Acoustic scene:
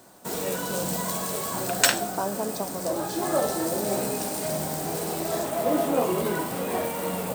restaurant